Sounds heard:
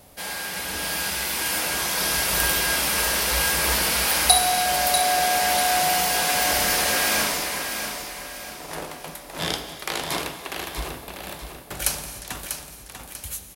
bell ringing, door open close, footsteps, vacuum cleaner